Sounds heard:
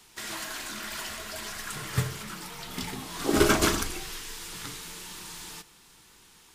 tap, chatter, toilet flush, gurgling, human group actions, domestic sounds and home sounds, water